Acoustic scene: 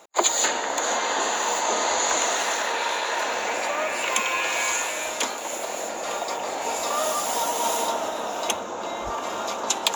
car